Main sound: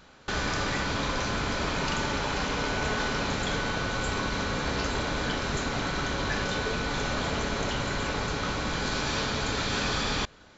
pump